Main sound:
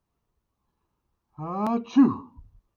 sneeze